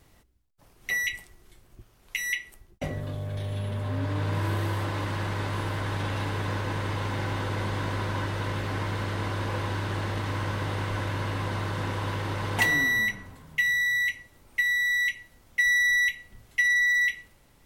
KitchenEquipment Microwave Mono 16bit
messing with the microwave